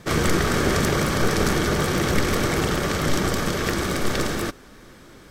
Electric Water Kettle Finale
Boiling some water.
beverage, boiler, boiling, steam